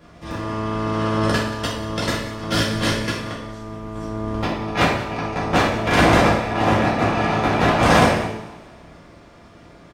Sound of an old radio
crackle, old, radio